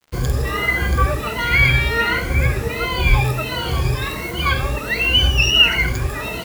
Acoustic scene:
residential area